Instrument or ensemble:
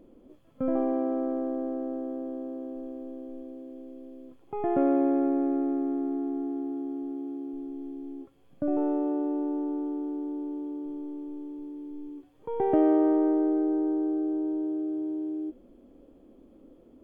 electric guitar